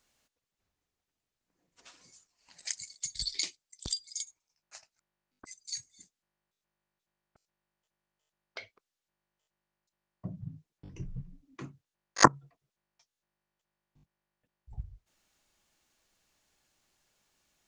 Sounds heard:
door open close, keychain, light switch